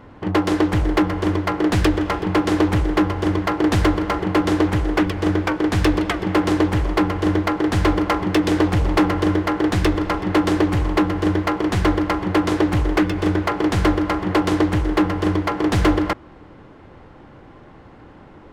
this is one of the loops i like a lot when playing for fun in ableton live.
its a drumsequence i made in reason.
i like this loop.
inspired by mayumana and stomp.
now i hope u ve fun with it,too.
best wishes and greetings from berlin!
ciao
reverb, trance, conga, delay, reason, loop, drums, drumloop, sequence, synthetic, drum, electro, tekno, bongo, bass